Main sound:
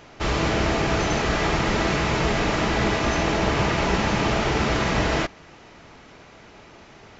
fan